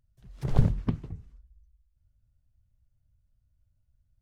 A few sound gathered from here compiled to make a convincing sound of a person falling on a wood floor.